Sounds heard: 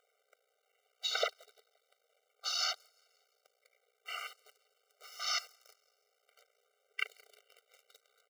writing, domestic sounds and home sounds